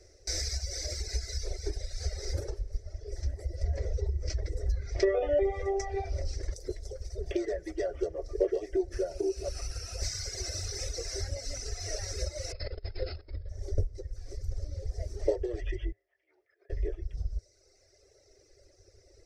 the first Underground (Capital of Hungary) 2
This record sounds are the first underground of Europe. (Hungary, Budapest)